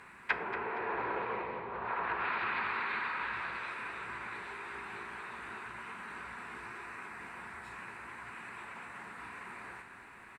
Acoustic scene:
street